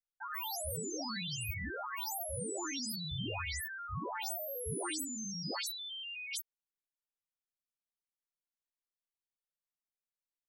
asceninding weirdness 6 pixels
asceninding, weird, weirdness